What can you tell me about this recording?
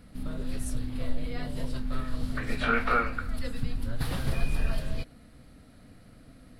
201002062200-Fahrt-U-Bahn
Binaural recording. Used in-ear microphones. It's the ambient sound I recorded riding a subway train in Munich.
binaural, field-recording, germany, munich, ride, subway, train